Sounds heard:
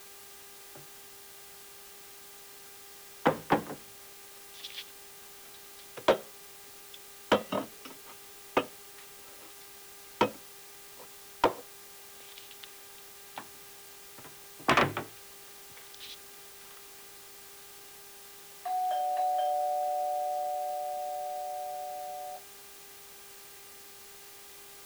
bell ringing, wardrobe drawer open close